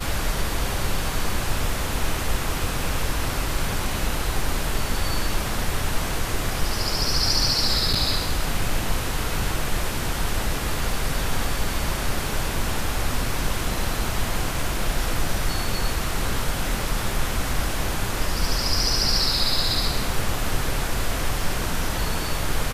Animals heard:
Black-throated Green Warbler, Dark-eyed Junco, Pine Warbler